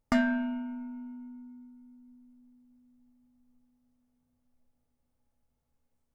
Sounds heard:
dishes and pots and pans, domestic sounds and home sounds